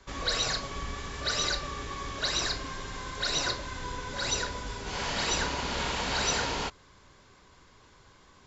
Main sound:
slide rail